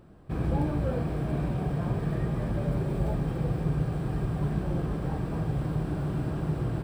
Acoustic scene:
subway